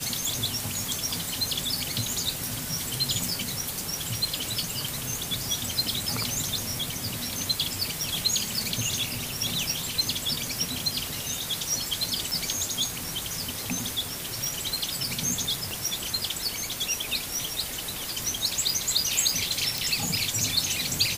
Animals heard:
Mariqua Sunbird